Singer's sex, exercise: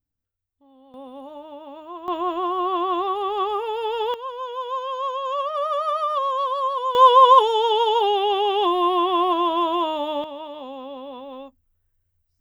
female, scales